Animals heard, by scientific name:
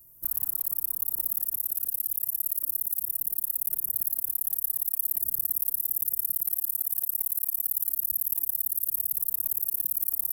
Polysarcus denticauda